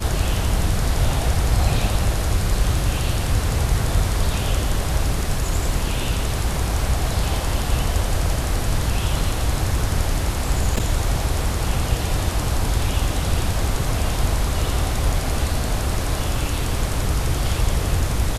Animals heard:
Red-eyed Vireo